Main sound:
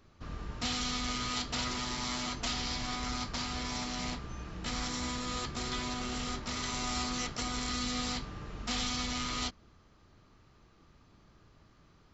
slide rail